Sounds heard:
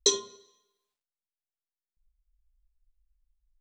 cowbell, bell